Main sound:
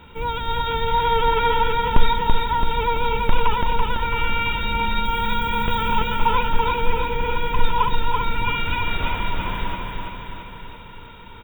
mosquito